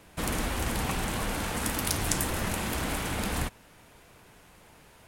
rain near1
near rain record session